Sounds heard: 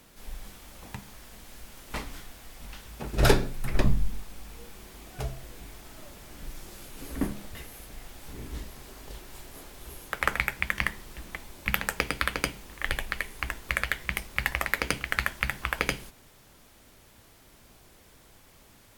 footsteps, keyboard typing, window open close